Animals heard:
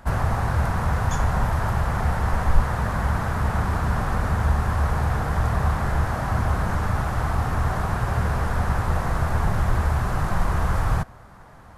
Downy Woodpecker